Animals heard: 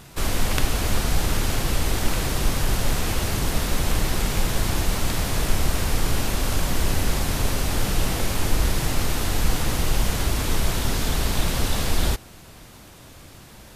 Ovenbird